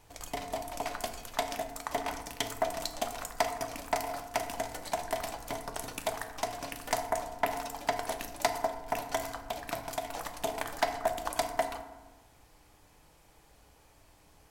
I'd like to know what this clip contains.
snow-melt on a shed roof, drips from gutter falling onto old rusting car parts.
recorded at kyrkö mosse, an old car graveyard in the forest, near ryd, sweden
drip, drips, field-recording, metal, rhythm, rhythmic, water